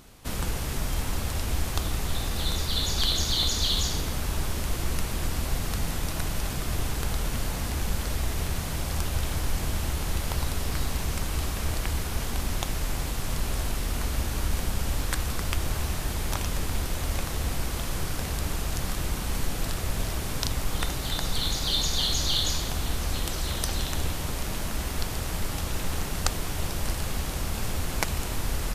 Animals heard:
Black-throated Blue Warbler, Ovenbird